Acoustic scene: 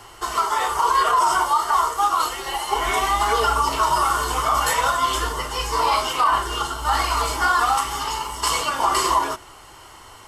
crowded indoor